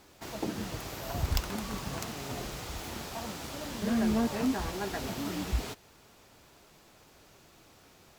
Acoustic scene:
park